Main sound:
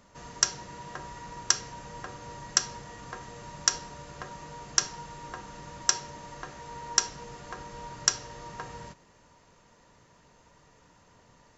valve